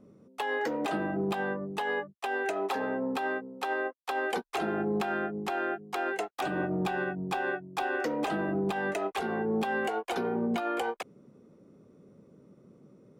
FLEX Melody
Melody Madded in flex as well u can use free
flstudio, free, loops, music